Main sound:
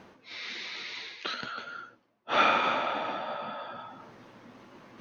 sigh